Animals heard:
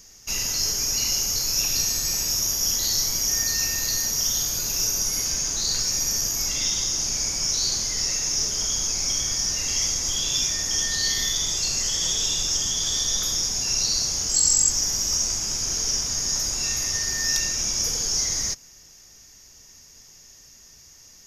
Amazonian Motmot, Black-faced Antthrush, Hauxwell's Thrush, Wing-barred Piprites